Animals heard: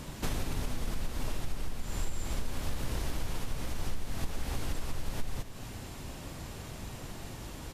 Brown Creeper